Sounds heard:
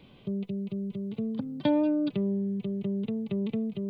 electric guitar, guitar, plucked string instrument, musical instrument, music